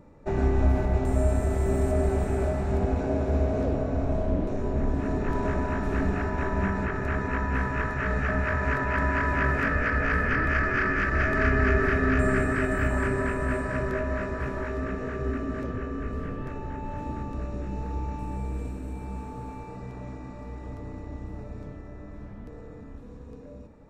Noise collage 1
Session leftover, noise collage from filed recordings and studio.
ambiance, ambience, ambient, art, atmosphere, cinematic, dark, deep, drone, effect, experimental, film, horror, musictrash, noise, noisetrash, pad, processed, sci-fi, score, sound-design, soundesign, soundscape, suspence, synth, texture, thrill, trash